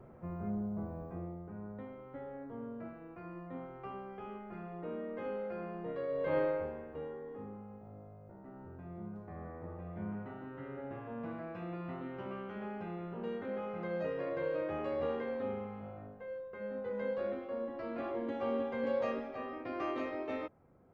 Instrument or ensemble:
solo piano